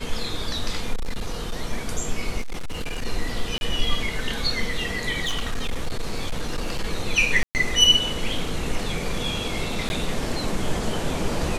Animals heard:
Apapane, Iiwi